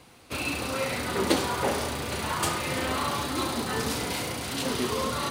Grocery store cash register
Sounds at a grocery store checkout complete with beeps and some music in the background. The cashier first greets the customer with a "Bonjour/Hi" a typical bilingual greeting in Quebec. The sounds near the end are the customer (me) pushing the cart away from the cash with the next client's beeps heard a little more faintly.
Recorded on a Samsung Galaxy S3
shop, grocery